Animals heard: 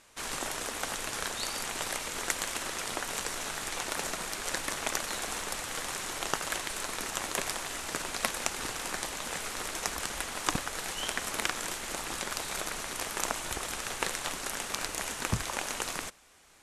Iiwi